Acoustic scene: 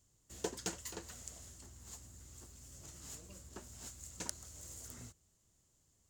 restaurant